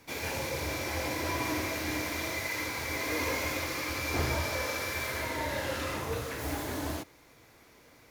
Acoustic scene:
restroom